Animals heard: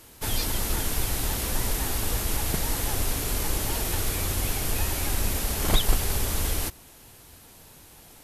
Hawaii Amakihi